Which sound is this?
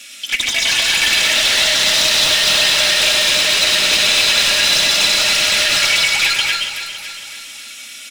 The sound of someone peeing into a toilet bowl
bathroom, pee, peeing, toilet, urination, urine, washroom